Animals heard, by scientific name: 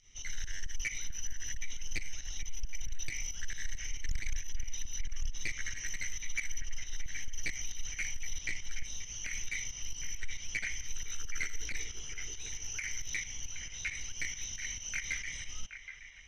Leptodactylus fuscus, Pithecopus azureus